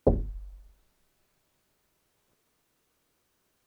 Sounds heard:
knock, wood, door, domestic sounds and home sounds